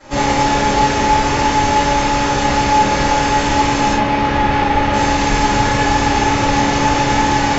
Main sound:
fan